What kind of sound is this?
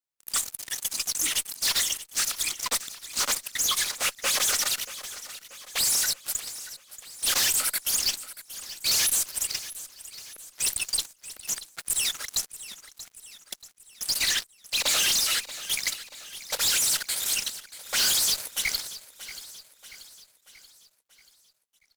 Rubber Skid
Rubbing and sliding a wet shoe on a wet tire to make a rubber squeak/sliding sound. Recorded with a Tascam DR-05.
friction, rubber, shoe, skid, slide, squeak, squeaky, squick, tire, wet